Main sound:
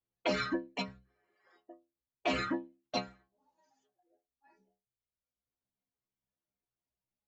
cough